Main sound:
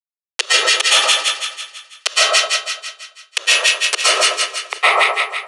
sniff